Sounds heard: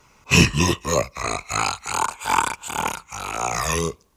laughter, human voice